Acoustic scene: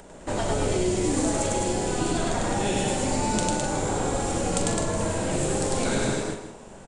crowded indoor